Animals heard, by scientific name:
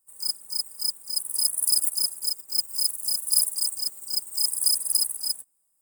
Gryllus campestris